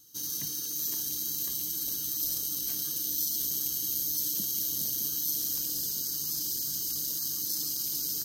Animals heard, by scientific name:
Psaltoda claripennis